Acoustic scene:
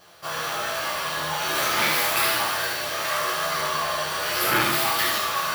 restroom